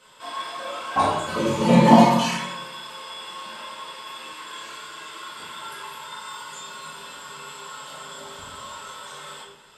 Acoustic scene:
restroom